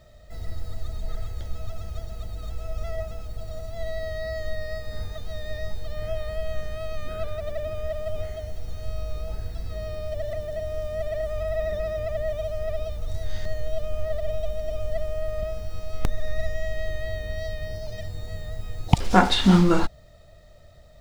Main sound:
mosquito